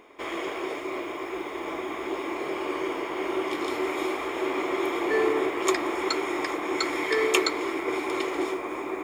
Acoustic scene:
car